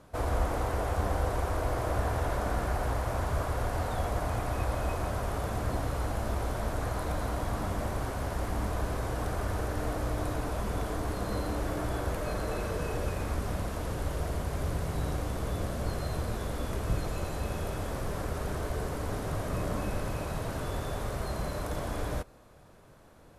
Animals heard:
Black-capped Chickadee, Tufted Titmouse